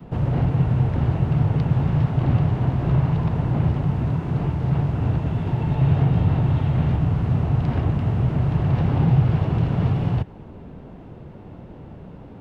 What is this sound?
Recording of the winter storm nemo passing through Isle of Skye. The recordings were made from inside a small house.